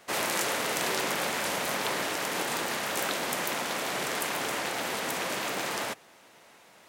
sudden heavy shower falling on concrete floor